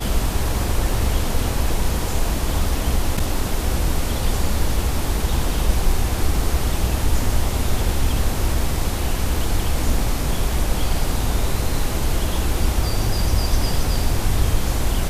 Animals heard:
Eastern Wood pewee, Yellow-rumped Warbler